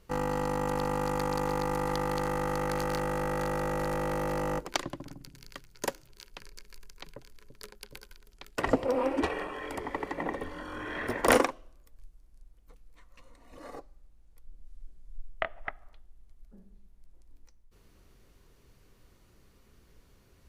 Coffee Machine Capsules
bar, cafe, coffee, coffee-machine, espresso, home, kitchen, machine, nespresso, restaurant